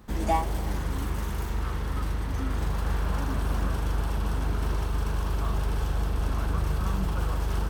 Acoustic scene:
bus